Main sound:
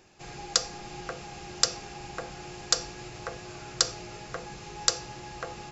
valve